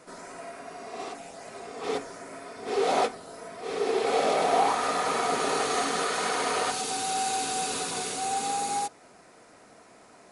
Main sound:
vacuum cleaner